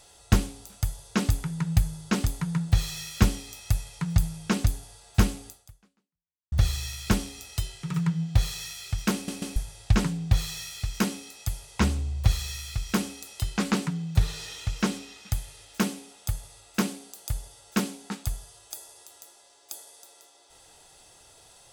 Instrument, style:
drum kit, jazz